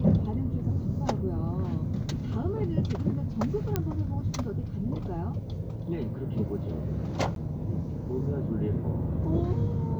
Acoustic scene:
car